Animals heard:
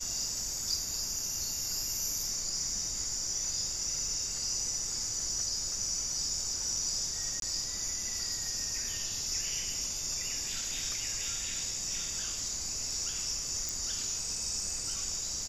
Black-faced Antthrush, Buff-breasted Wren, unidentified bird